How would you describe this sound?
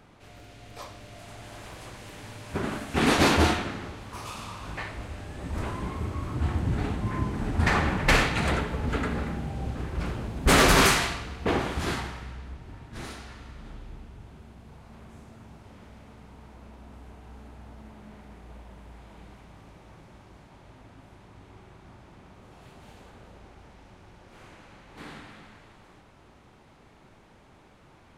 110809-load from the caravan perspective
09.08.2011: tenth day of ethnographic project about truck drivers culture. Oure in Danemark. Loading hall with loading ramp. Sounds of loading redcurrant. Cracking, creaking, rumbling.